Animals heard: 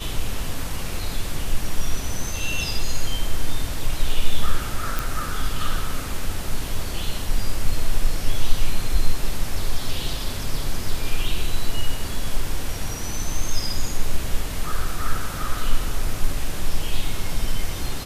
American Crow, Black-throated Green Warbler, Hermit Thrush, Ovenbird, Red-eyed Vireo